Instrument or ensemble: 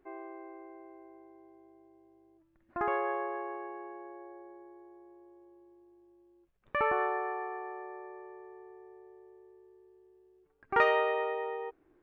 electric guitar